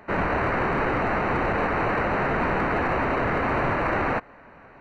22 LFNoise2 3200Hz
This kind of noise generates sinusoidally interpolated random values at a certain frequency. In this example the frequency is 3200Hz.The algorithm for this noise was created two years ago by myself in C++, as an imitation of noise generators in SuperCollider 2.
low, noise, interpolated, sinusoidal, frequency